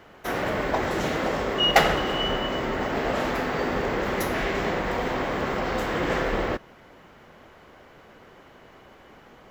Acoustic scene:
subway station